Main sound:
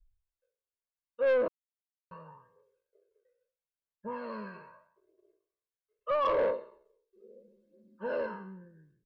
sigh